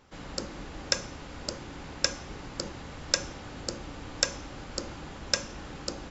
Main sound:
valve